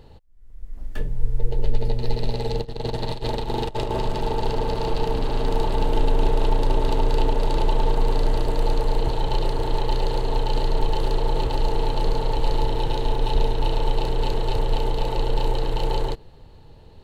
Bathroom Extractor Fan, A
Raw audio of a bathroom extractor fan at a hotel room at Disney's "All Star Music". The fan turns on alongside the light, so the faint flickering of the light turning on can also be heard. The recorder was about 50cm away from the fan.
An example of how you might credit is by putting this in the description/credits:
The sound was recorded using a "H1 Zoom recorder" on 10th August 2017.
fan, toilet